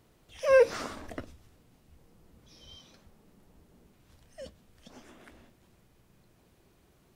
Dog Whimper 2
Medium-sized dog whimpering.
pet, sad, whimpering